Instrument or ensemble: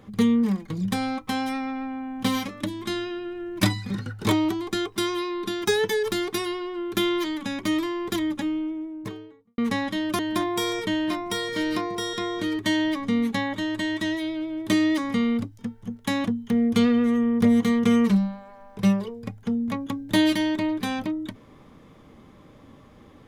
acoustic guitar